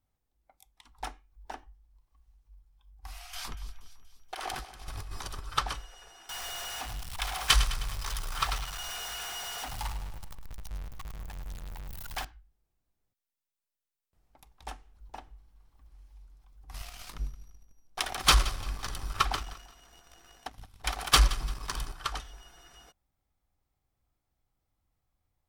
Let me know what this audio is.
Epson Printer Stylus D68 no ink cartridge - multiple takes
Old Epson printer has this ink-check procedure if one of cartridges is missing. The head goes back and forth while integrated circuits inside are testing cartridge response. I couldn't let this one go.
office, print, epson, fax, printer, ink, machinery, no-cartridge, printing, cartridge